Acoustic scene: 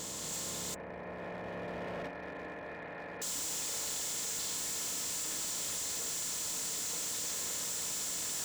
restroom